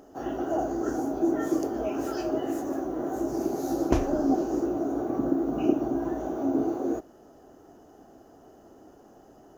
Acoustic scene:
park